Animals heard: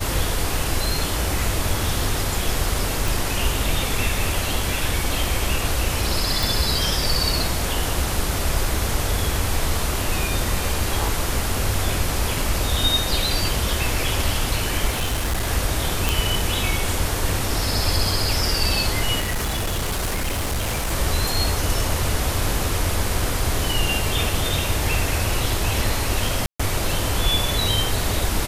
Hermit Thrush, Orange-crowned Warbler